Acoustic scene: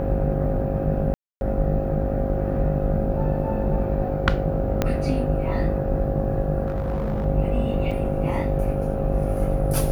elevator